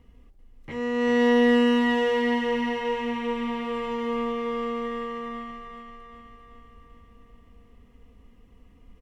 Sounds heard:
bowed string instrument, musical instrument, music